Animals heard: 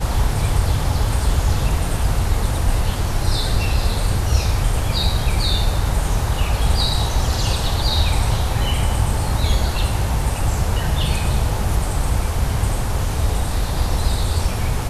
Common Yellowthroat, Gray Catbird